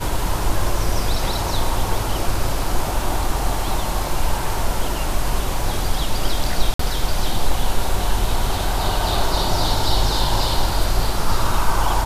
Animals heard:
Chestnut-sided Warbler, Ovenbird